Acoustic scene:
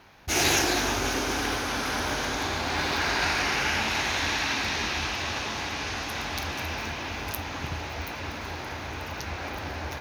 street